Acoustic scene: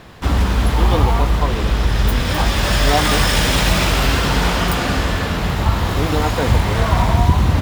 street